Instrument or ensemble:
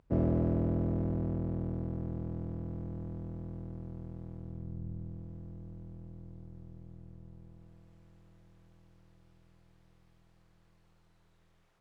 fm piano